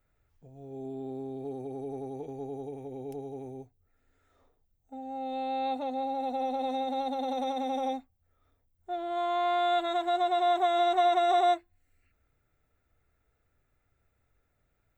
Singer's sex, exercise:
male, long tones